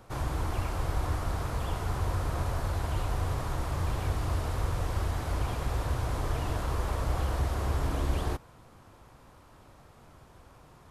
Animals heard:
Red-eyed Vireo